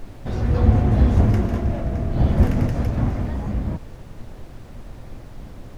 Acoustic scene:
subway